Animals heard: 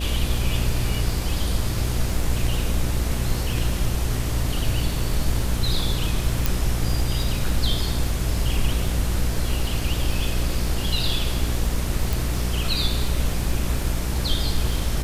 Black-throated Green Warbler, Blue-headed Vireo, Red-breasted Nuthatch, Red-eyed Vireo